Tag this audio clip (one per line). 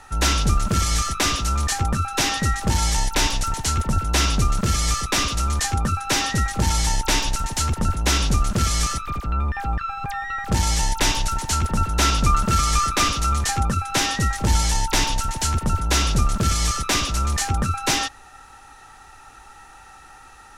atmosphere
beat
beats
breakbeats
chill
distorsion
dj
downbeat
electro
elektro
fun
glitch
glitchy
gritty
hard
hiphop
jam
loop
minilogue
monotribe
ms20
oizo
phat
producer
programmed
rhytyhm
synth
techno